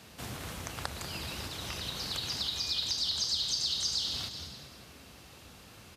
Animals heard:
Hermit Thrush, Ovenbird, Red-breasted Nuthatch, Scarlet Tanager